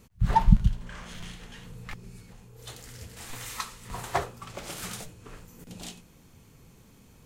Household sequence: Door open and close, tap running, dishes in sink, shower, drain.